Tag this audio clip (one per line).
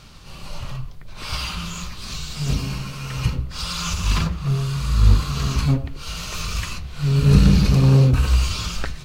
bassy
creepy
rolling
heavy
sliding
dragged
gliding
dragging